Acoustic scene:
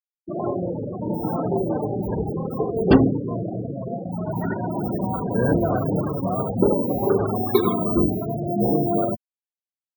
cafe